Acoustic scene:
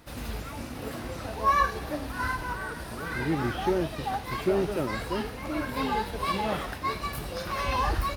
park